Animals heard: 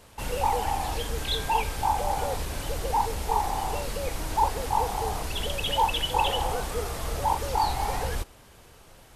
Common Bulbul, Red-eyed Dove